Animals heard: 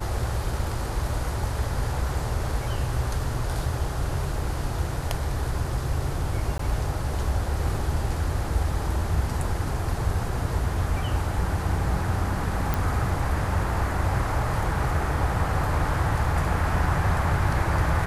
unidentified bird